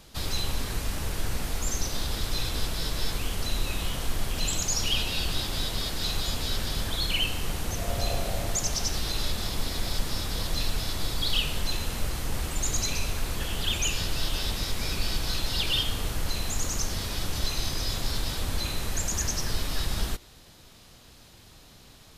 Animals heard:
American Robin, Black-capped Chickadee, Red-eyed Vireo, Scarlet Tanager